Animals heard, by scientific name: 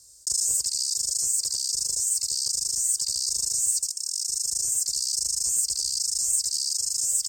Amphipsalta zelandica